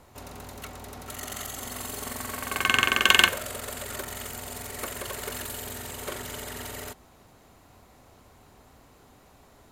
The jigsaw in the wood shop at NYU's ITP dept. Cutting wood with increasing speed. Barely processed.